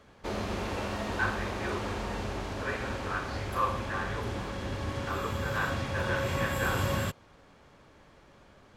080909 06 railway station train
recorded on railway station, train is stopped than go with railway atmosphere
railway, station, train